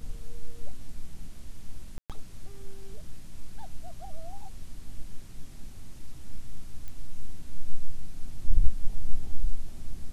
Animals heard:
Hawaiian Petrel